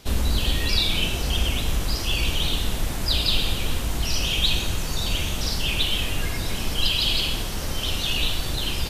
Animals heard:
Black-throated Blue Warbler, Red-eyed Vireo